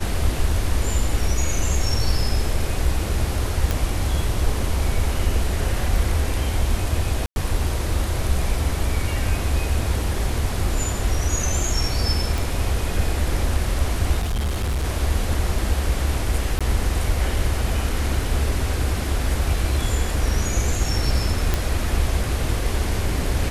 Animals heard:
Brown Creeper, Wood Thrush